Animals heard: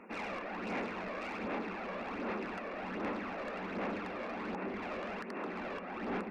Black-capped Chickadee, Northern Cardinal